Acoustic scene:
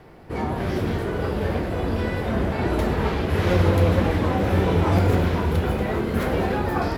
crowded indoor